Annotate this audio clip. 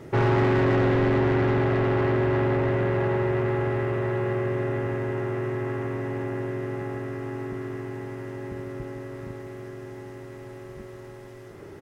Another tasty piano ending. Played on a Yamaha Clavinova. Please download and enjoy.